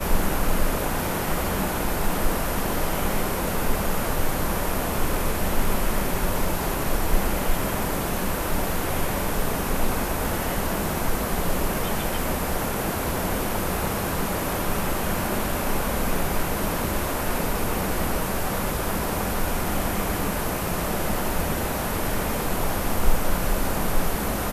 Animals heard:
Clark's Nutcracker